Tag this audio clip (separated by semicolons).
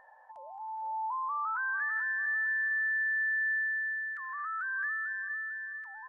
adventure; after; bright; cheerful; comes; game; happy; harmony; journey; meadow; movie; positive